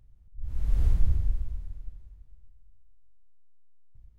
Woosh Low 04
White noise soundeffect from my Wooshes Pack. Useful for motion graphic animations.